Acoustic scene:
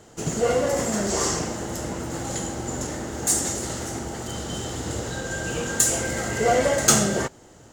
subway station